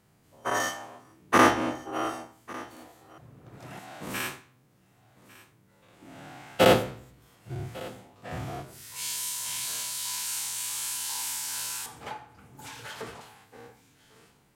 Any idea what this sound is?
Kitchen Ambience
Various kitchen noises. I recorded this while making foley for a film recently. It's intentionally roomy and captured from medium distance which was the position of the listener. There's no significant background roomtone (no traffic, fridge hum or voices), just the exagerated cutlery movements, glasses and cups clingings, water sink, cabinets, fridge door and stuff.
Device: Zoom H6
Microphones: 2 Oktava MK 012 in ORTF position
cabinet, cutlery, dishes, drain, glasses, kitchen, kitchen-activity, kitchen-movements, kitchen-noises, noises, sink, tap